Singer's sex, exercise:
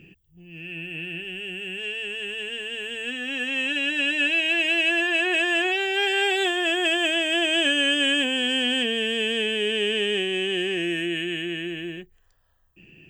male, scales